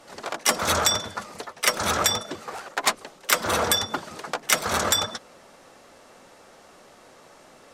snowmobile false starts pulling cord1 nothing
snowmobile false starts pulling cord nothing
cord, false, pull, snowmobile, starts